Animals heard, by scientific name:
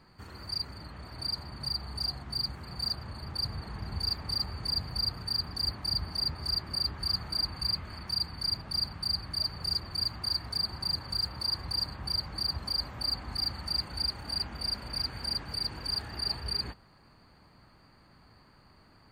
Gryllus campestris